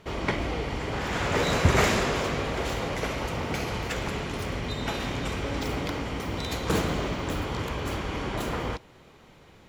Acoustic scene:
subway station